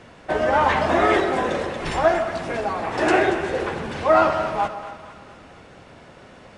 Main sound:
shout